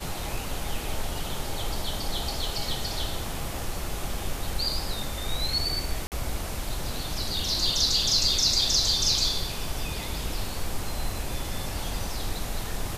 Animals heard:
Black-capped Chickadee, Chestnut-sided Warbler, Eastern Wood pewee, Ovenbird, Scarlet Tanager